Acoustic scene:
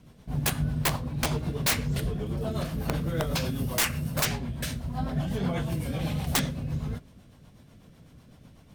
crowded indoor